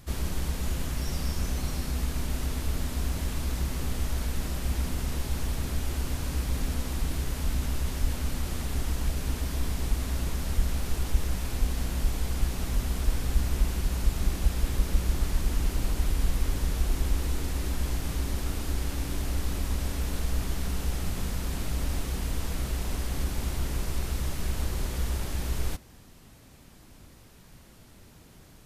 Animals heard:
Brown Creeper